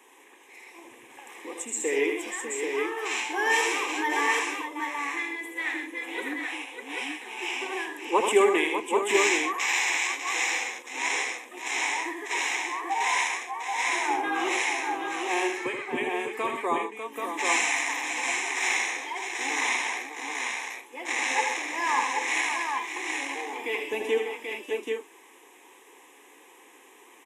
During a so-called "trekking" in stunning beautiful Sapa (I believe it was Cat Cat Village) I interviewed a parakeet (after which for some obscure reason everybody else wanted to get interviewed.) Apart from reducing the volume of my voice (some distortion there) no other processing was done.